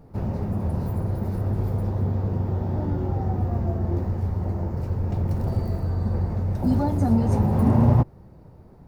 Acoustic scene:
bus